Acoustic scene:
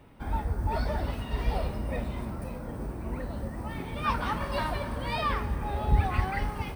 park